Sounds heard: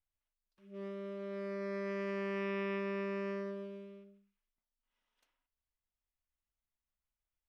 wind instrument and woodwind instrument, musical instrument, music